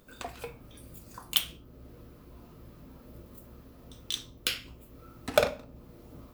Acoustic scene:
restroom